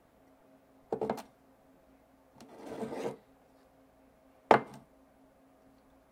Ceramic Mug Cup
Placing a ceramic mug on a table
ceramic, cup, mug, placing, table